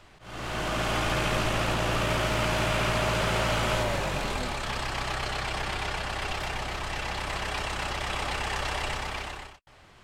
Tractor Drive 06
field-recording, driving